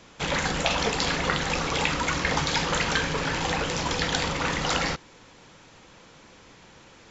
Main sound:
pump